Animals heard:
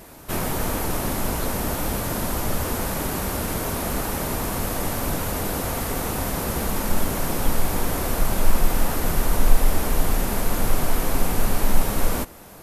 Gray-crowned Rosy-Finch, Rock Wren